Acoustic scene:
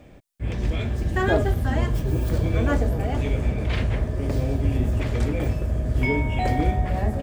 crowded indoor